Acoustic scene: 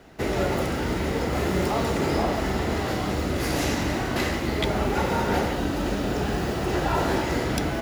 crowded indoor